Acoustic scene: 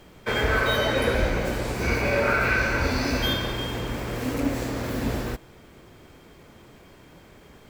subway station